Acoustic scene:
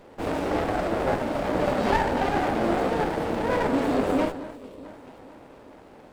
subway station